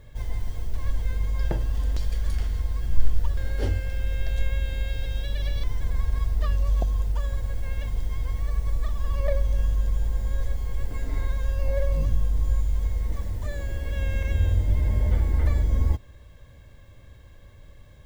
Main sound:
mosquito